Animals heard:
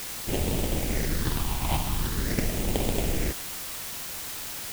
Hawaii Amakihi